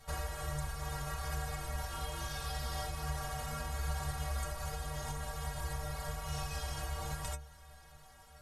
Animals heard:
Gray Catbird